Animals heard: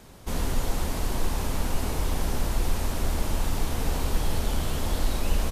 Purple Finch